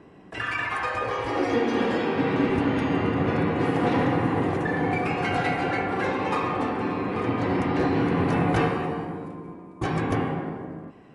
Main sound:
piano